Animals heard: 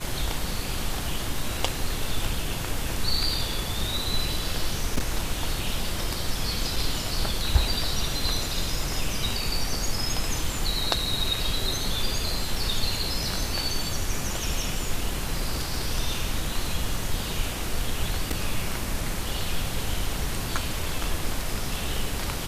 Black-throated Blue Warbler, Eastern Wood pewee, Ovenbird, Red-eyed Vireo, Winter Wren